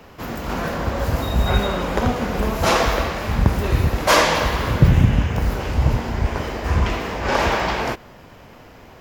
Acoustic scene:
subway station